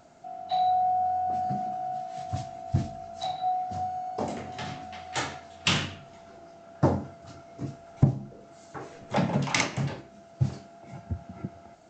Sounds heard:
bell ringing, door open close, footsteps